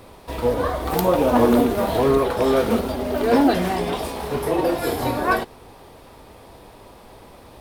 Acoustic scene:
crowded indoor